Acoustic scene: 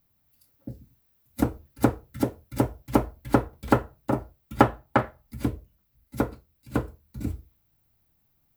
kitchen